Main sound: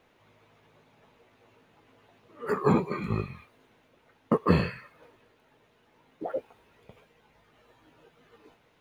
throat clearing